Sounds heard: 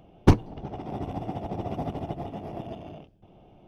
fire